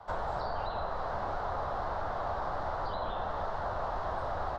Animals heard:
Blackburnian Warbler, Red-eyed Vireo